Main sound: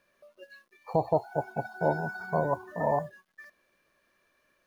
laughter